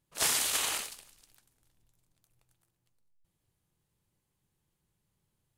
water - ice - cooler - dumping a cooler full of ice off of a second story railing 01
Dumping a cooler full of ice cubes off of a second story railing onto grass.
dumped, dumping, grass, percussive, water, splash, ice-cubes, impact, crash, wet